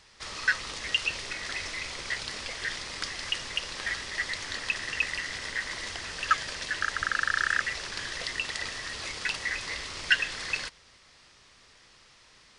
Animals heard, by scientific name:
Boana bischoffi, Boana prasina, Elachistocleis bicolor, Sphaenorhynchus surdus